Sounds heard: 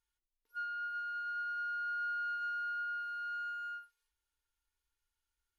wind instrument and woodwind instrument, musical instrument, music